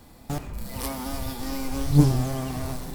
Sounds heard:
insect, wild animals, animal